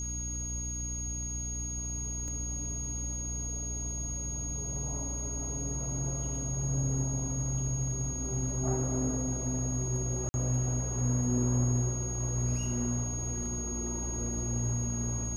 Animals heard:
Great Crested Flycatcher